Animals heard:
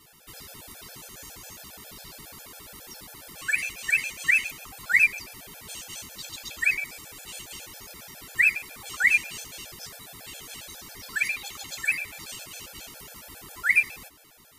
Rattling Cisticola, Slate-colored Boubou